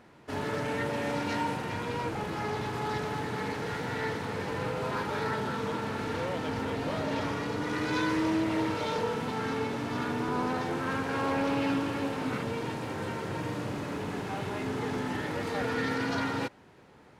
Recording made from the paddock area of Anglesey Race Circuit, North Wales. Made using a Zoom H4N.